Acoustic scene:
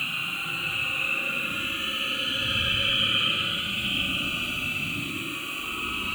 park